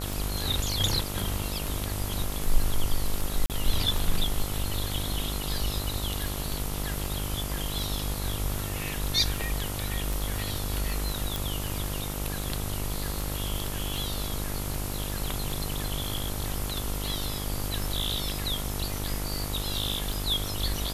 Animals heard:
Erckel's Francolin, Eurasian Skylark, Hawaii Amakihi